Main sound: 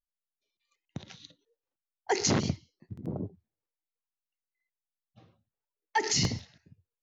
sneeze